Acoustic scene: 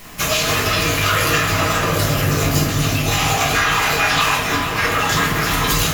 kitchen